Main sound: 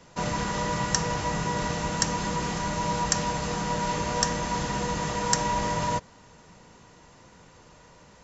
valve